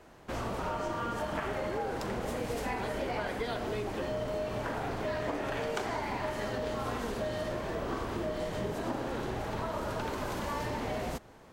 Ben Shewmaker - Walmart Ambience
Ambience in a busy walmart.